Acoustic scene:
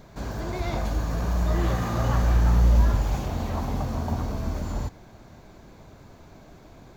street